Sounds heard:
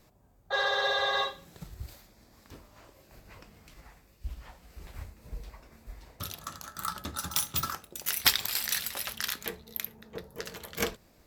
bell ringing, door open close, footsteps, keychain